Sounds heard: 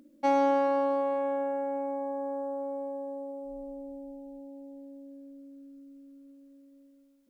keyboard (musical), musical instrument, music